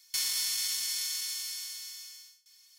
Open Hat 1
Arturia Drumbrute Analogue Drums sampled and compressed through Joe Meek C2 Optical Compressor